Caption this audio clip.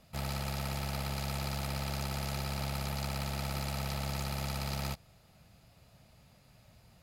225 engine mono norm
boat, engine, sl-and-opensim-formatted